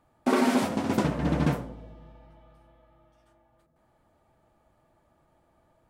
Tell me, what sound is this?
silly drum break 2
Silly drum break recorded in my attic. Part 2
toms, tom, break, drums, drum, silly, snaredrum